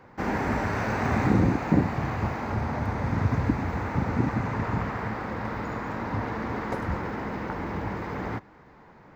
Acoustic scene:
street